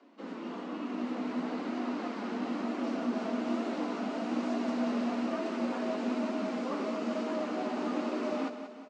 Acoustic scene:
subway station